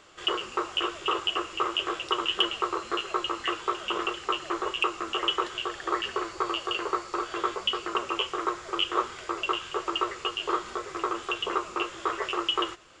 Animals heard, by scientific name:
Boana faber, Leptodactylus latrans, Sphaenorhynchus surdus